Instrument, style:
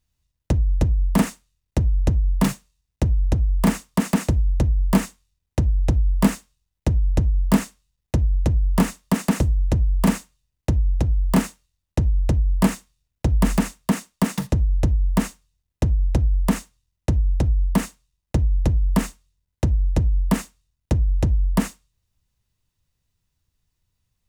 drum kit, rock